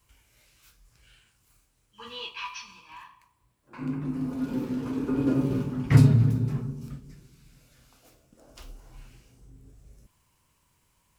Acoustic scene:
elevator